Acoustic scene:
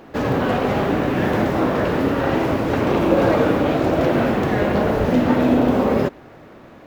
crowded indoor